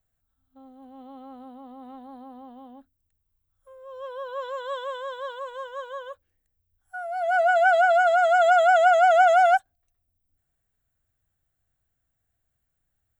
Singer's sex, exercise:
female, long tones